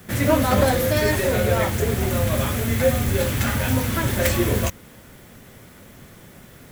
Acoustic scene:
restaurant